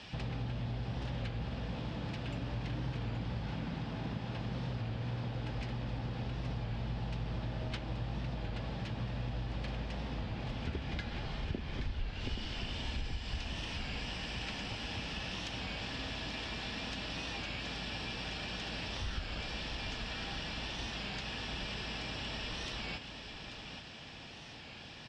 Machine Multi Stage
multi stage machine